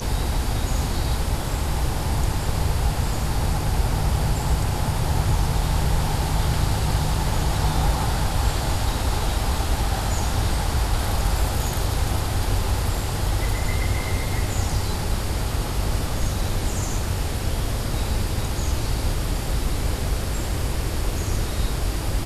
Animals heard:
unidentified bird